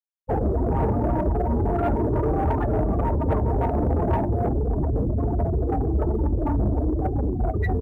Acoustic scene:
crowded indoor